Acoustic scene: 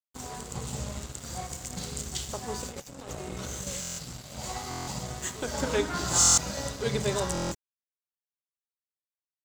restaurant